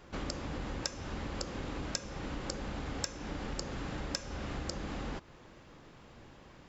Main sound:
valve